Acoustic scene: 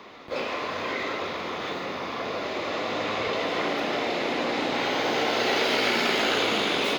residential area